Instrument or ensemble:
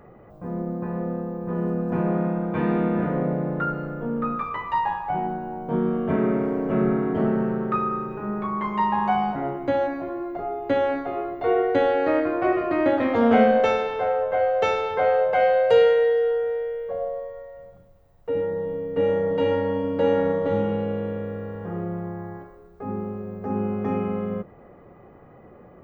solo piano